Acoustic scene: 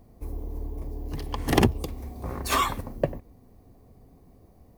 car